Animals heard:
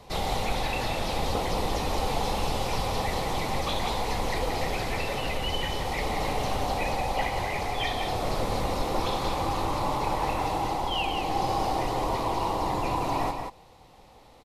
Waller's Starling